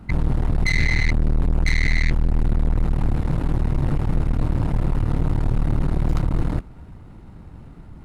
starting honda
Starting up a late model Honda Civic, from inside the passenger compartment. Includes air circulation blower and seatbelt warning beep. Some nice rumbly bass. Recorded on an H4, internal mics, normalized in Goldwave.